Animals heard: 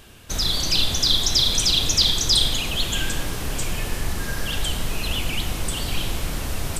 Blue Jay, Eastern Wood pewee, Ovenbird, Red-eyed Vireo